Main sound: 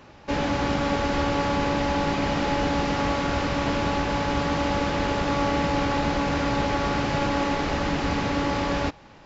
fan